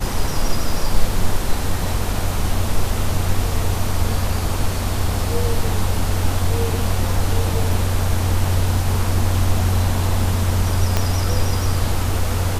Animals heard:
Black-throated Green Warbler, Mourning Dove, Yellow-rumped Warbler